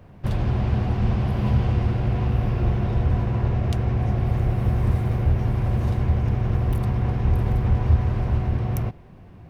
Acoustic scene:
car